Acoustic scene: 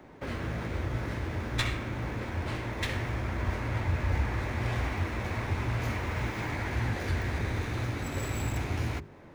residential area